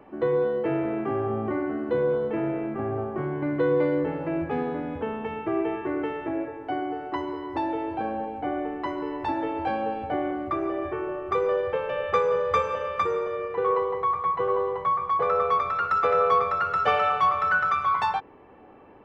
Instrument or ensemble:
solo piano